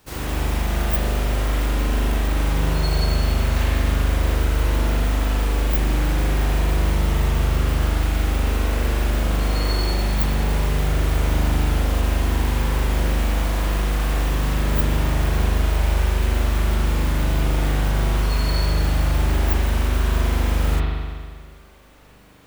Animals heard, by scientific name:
Phaneroptera falcata